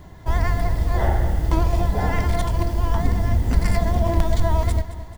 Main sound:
mosquito